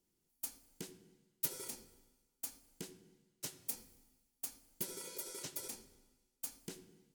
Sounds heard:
snare drum, drum, percussion, musical instrument, music